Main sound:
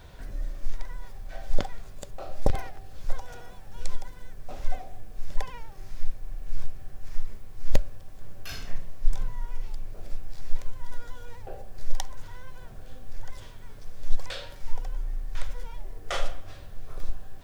mosquito